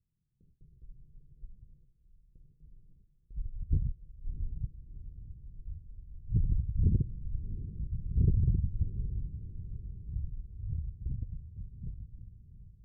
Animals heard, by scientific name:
Chrysochraon dispar